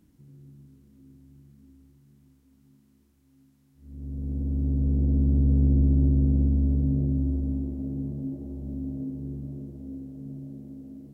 Pulsing Analog Drone
Pulsing drone sound i made on a my Behringer Model D analog synthesizer, recorded with some reverb and delay effects in Ableton Live. Some processing was done later in Adobe Audition to finalize this sound.
Ambient, Close, Drone, Metallic, analog, oscillator